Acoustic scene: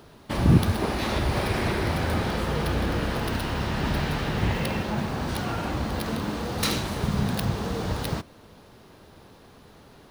residential area